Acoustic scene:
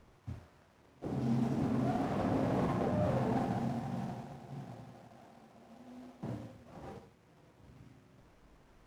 elevator